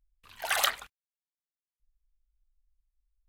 Wading Through Water
This sound is of a hand moving through water creating a wading effect.
Flowing, Wading, Water